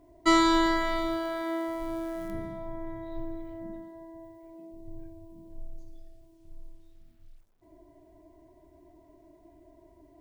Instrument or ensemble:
harpsichord